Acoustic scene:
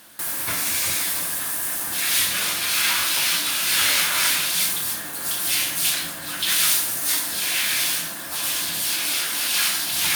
restroom